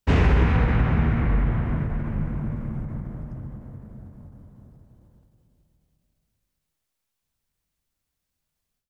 IMPACT DOWNER
sweep, epic, cinematic, climax, trailer, downer, transition, down, impact